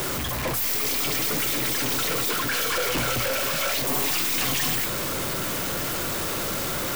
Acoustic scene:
kitchen